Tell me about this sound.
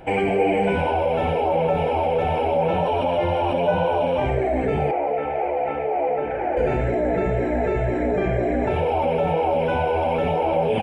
4 beats per measure bass voice with piano combo. Might be useful as music intro. Created with MU. Gently edited in Audacity.
loop, beat